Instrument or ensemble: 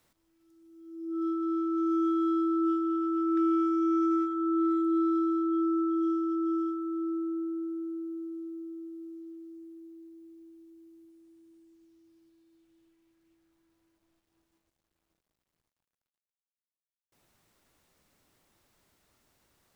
vibraphone